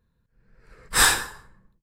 Toro Soplando
this is a bull